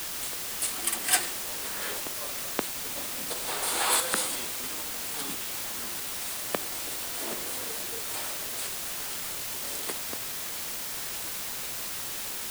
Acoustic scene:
kitchen